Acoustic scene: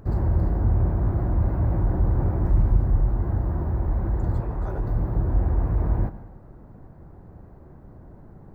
car